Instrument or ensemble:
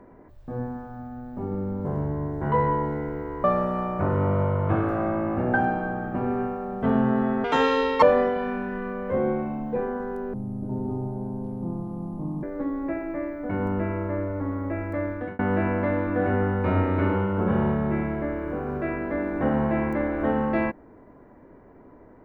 solo piano